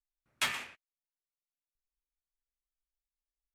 gun shoot
The sound of a gun being shot.
gun, shoot, shooting